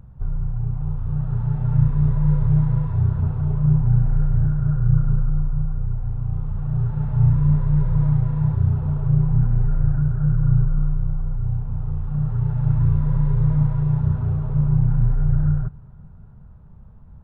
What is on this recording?
A low engine hum